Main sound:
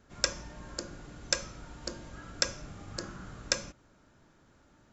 valve